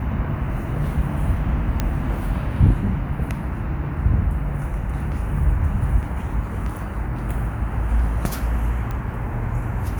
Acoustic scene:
residential area